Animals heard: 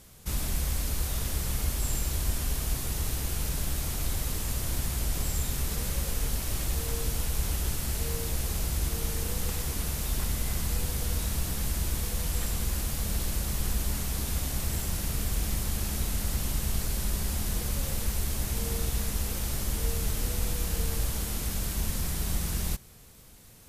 Brown Creeper